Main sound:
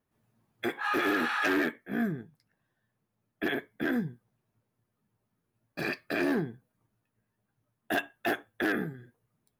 throat clearing